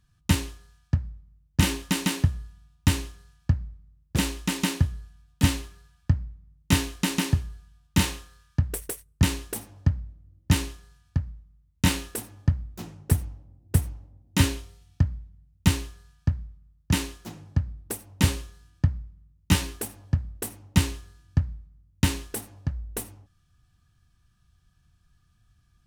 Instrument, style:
drum kit, rock